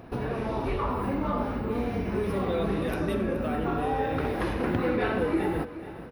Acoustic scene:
crowded indoor